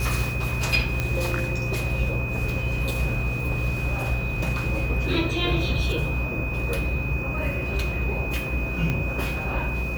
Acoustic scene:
crowded indoor